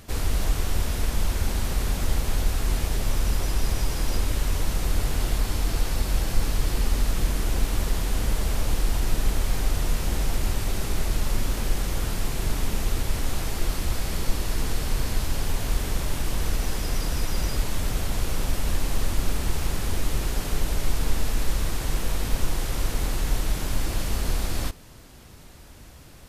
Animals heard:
Dark-eyed Junco, Yellow-rumped Warbler